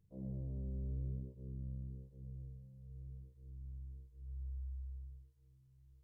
C2 Morph Bass
Recorded with Volca FM and Microbrute, processed with DOD G10 rackmount, Digitech RP80 and Ableton